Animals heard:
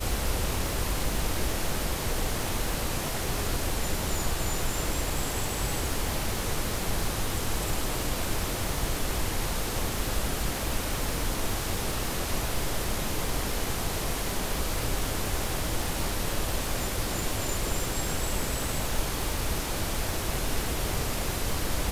Golden-crowned Kinglet